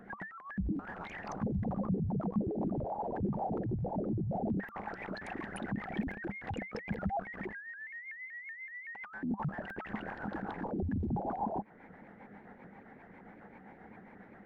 Harsh sound.
Broken bleeps created with a feedback loop in Ableton Live.
The pack description contains the explanation of how the sounds where created.
beep, bleep, circuit-bent, distortion, feedback, Frequency-shifter, harsh, hum, noise, pitch-tracking